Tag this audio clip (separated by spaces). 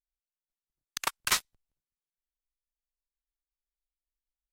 ar-15 carbon chamber fiber one